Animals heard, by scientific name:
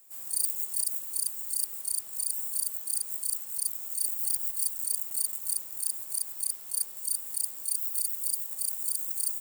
Gryllus campestris